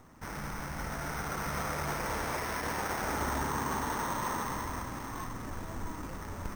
Car passing by